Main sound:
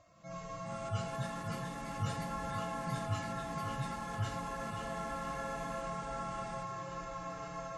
valve